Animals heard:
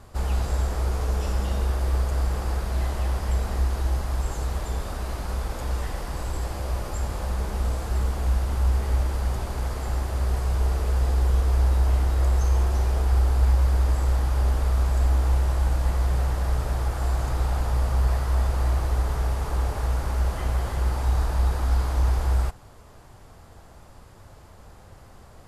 Black-capped Chickadee